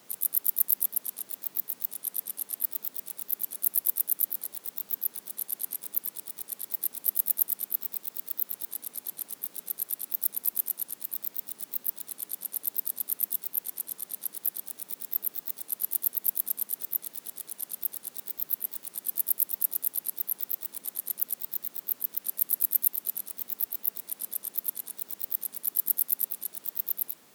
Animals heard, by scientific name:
Decticus verrucivorus